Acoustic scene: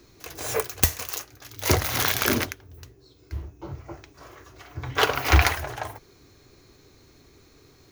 kitchen